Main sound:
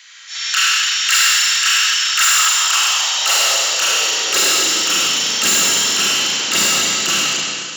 valve